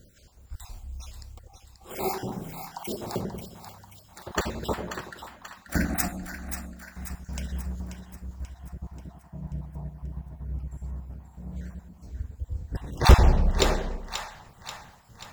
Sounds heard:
footsteps, window open close